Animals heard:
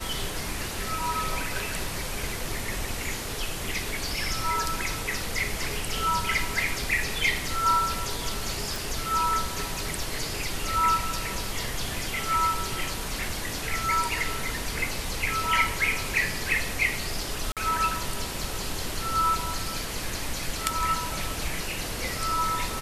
Tropical Boubou, Yellow-whiskered Greenbul